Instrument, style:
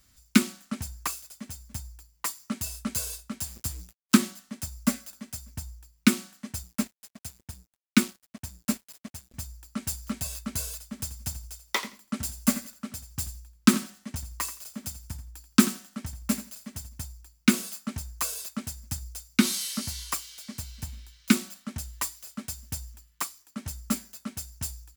drum kit, middleeastern